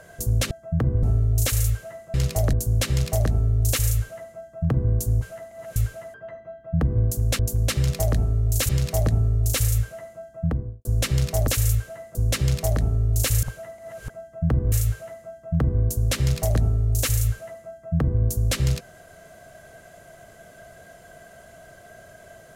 Groovy Hip-Hop / Glitch beat
glitch, hop, beat, hip, loop, video, groovy, piano, 100